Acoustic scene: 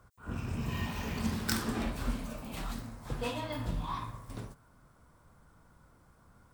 elevator